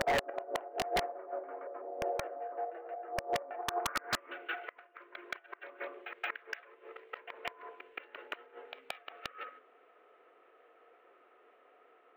antique metal votive holder1(2-1 mixdown)
An earlier sound of me hitting an antique votive holder
was modified(see tagline). When I re-processed the sound
I stretched the sample out and gave it more re-verb while
also lowering the pitch.
banging, hit, bang, metallic, muted-cymbals, cowbells